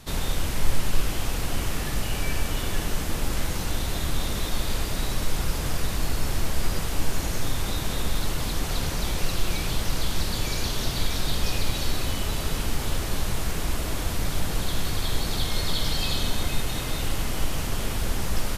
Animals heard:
Black-capped Chickadee, Hermit Thrush, Ovenbird, Winter Wren